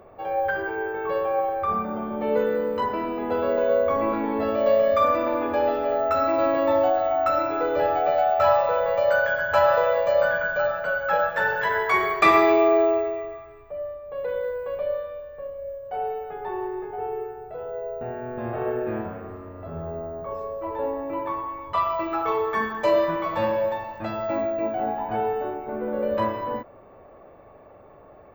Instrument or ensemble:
solo piano